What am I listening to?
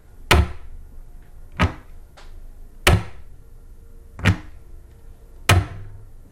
opening and closing a kitchen cabinet
cabinet, close, kitchen, open